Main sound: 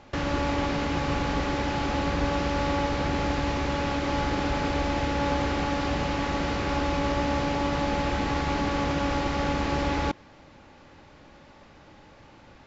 fan